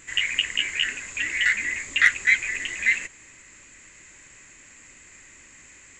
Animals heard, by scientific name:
Boana bischoffi, Leptodactylus latrans, Sphaenorhynchus surdus